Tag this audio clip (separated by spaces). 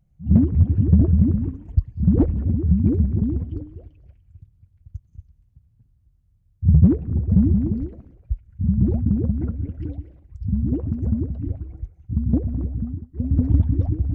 Poison videogame Bubbles